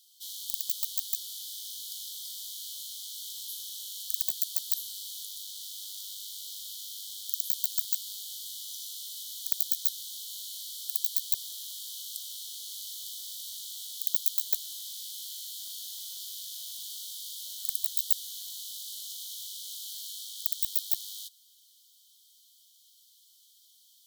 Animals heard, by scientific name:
Poecilimon deplanatus